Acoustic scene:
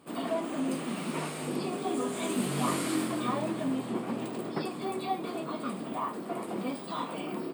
bus